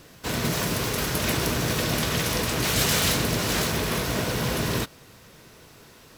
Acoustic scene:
kitchen